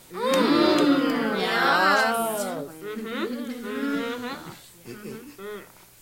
Murmur 3 approval
Small crowd murmuring with approval